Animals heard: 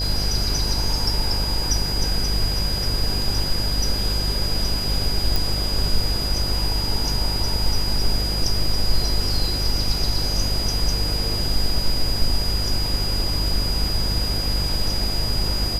Black-throated Blue Warbler, Unknown